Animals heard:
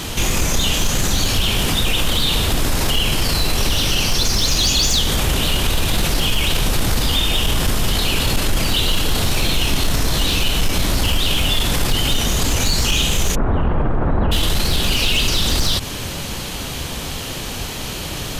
Black-and-white Warbler, Black-throated Blue Warbler, Chestnut-sided Warbler, Ovenbird, Red-eyed Vireo